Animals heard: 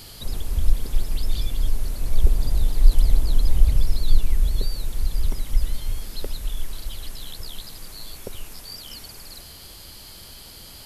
Eurasian Skylark